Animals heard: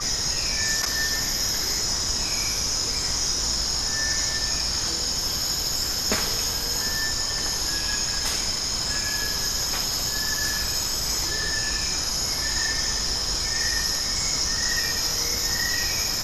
Amazonian Motmot, Hauxwell's Thrush, Little Tinamou, Plain-winged Antshrike